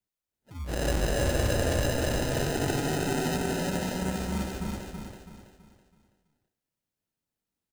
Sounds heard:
screaming, human voice